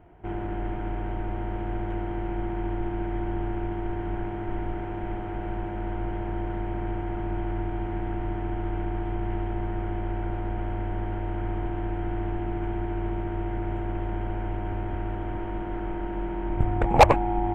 Solder extraction fan power cycling
Drone of an extraction fan. Some clicks of the power switch can be heard.
piezo-mic, contact-mic, electronics